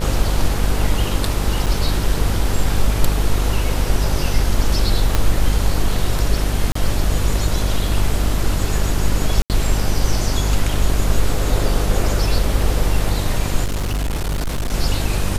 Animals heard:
American Redstart, Black-capped Chickadee, Red-eyed Vireo